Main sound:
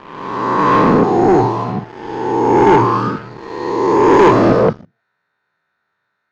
sneeze